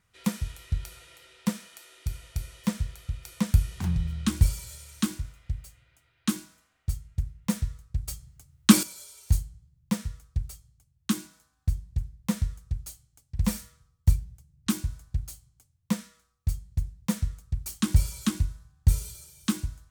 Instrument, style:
drum kit, funk